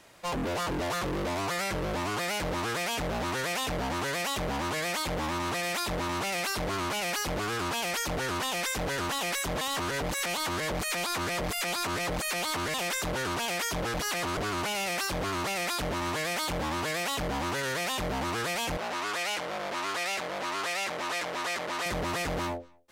Electronic Noise #57
abstract, digital, electronic, scale, sci-fi, sfx